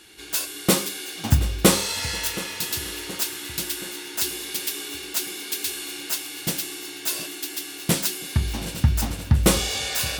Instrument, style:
drum kit, jazz